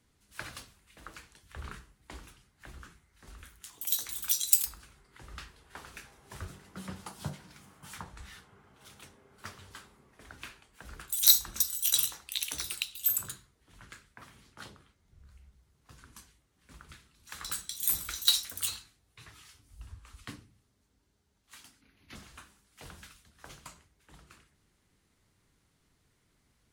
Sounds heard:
footsteps, keychain